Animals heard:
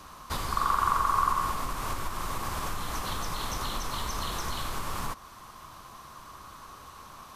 Northern Flicker, Ovenbird